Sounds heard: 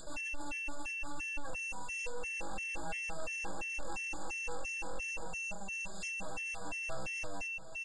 human voice